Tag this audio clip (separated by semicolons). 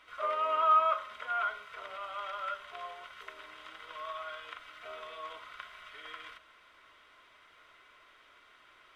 antique; antique-audio; End-scratch; Gramophone; mechanical-instrument; Playback-rate; record; shellac